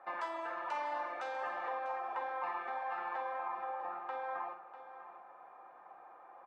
short piano piece played in Garagband. which i then added some reverb to with Argeiphontes Lyre by Tom Erbe.